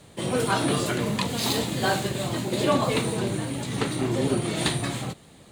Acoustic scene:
crowded indoor